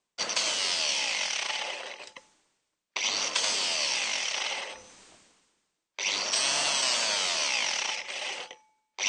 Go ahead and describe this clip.
Angle grinder - Fein 125mm - Stop 4 time
Fein angle grinder 125mm (electric) turned on and pushed four times against steel.